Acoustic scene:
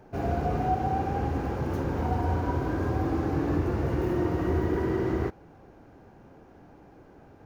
subway